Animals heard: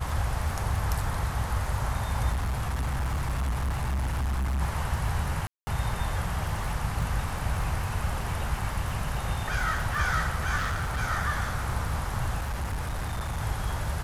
American Crow, Black-capped Chickadee